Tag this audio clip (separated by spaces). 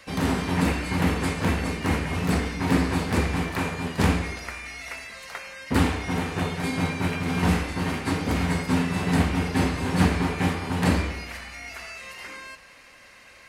old live medieval music